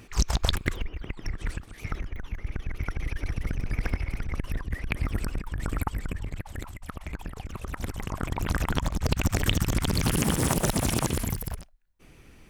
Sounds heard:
gurgling, liquid, water